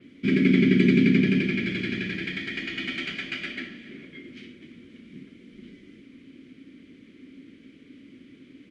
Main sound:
jackhammer